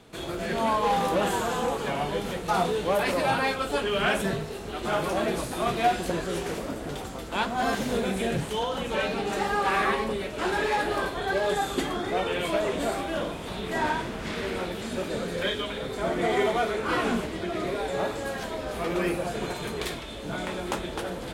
mercado central 05 - picada restaurant
Mercado Central, Santiago de Chile, 11 de Agosto 2011. "Picada".
central, chile, food, market, mercado, restaurant, santiago, sea